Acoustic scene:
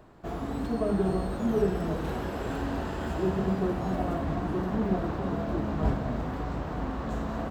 street